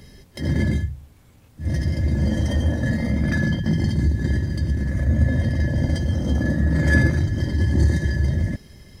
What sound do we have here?
concrete blocks moving2
Concrete blocks moved on top of one another. Sounds like a stone door moved. Use this sound to enter the secret chamber of your pyramid.
Recorded with AKG condenser microphone to M-Audio Delta AP soundcard
stone, concrete-block, effect, grinding